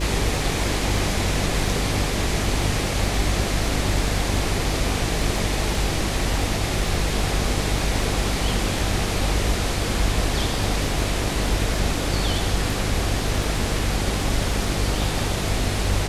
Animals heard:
Red-eyed Vireo